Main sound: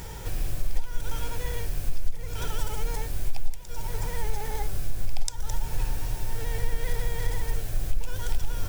mosquito